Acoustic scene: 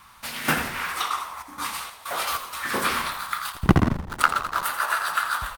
restroom